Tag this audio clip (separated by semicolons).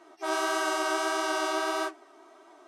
air; alberta; big; horn; industrial; loud; oil; rig; traffic; truck